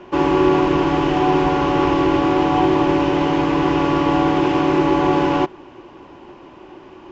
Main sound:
fan